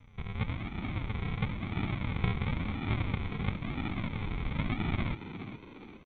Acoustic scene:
street